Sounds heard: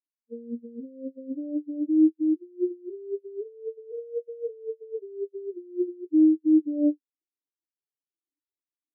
wind instrument and woodwind instrument, musical instrument, music